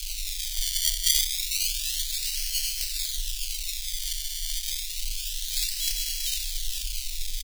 Supermarket inside
This sound was recorded inside a supermarket, next to the cashbox. The environment includes the sounds of people working and people buying.
footsteps, cashbox, bags, people, voices